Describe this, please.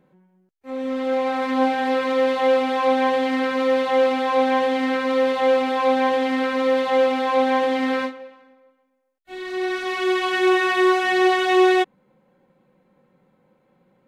Made in FL Studio 12 |
Extensions Used: Direct Wave |
First Note: C1 |
Second: F1 |
Third: C2 |
4th: F2, and so on |